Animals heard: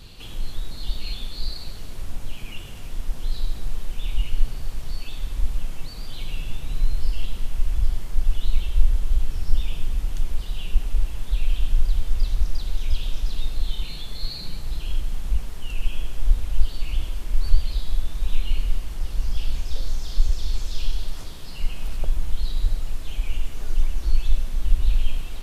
Black-and-white Warbler, Black-throated Blue Warbler, Eastern Wood pewee, Ovenbird, Red-eyed Vireo